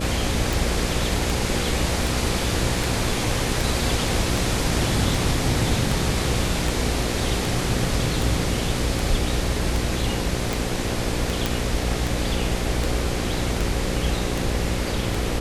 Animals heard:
Red-eyed Vireo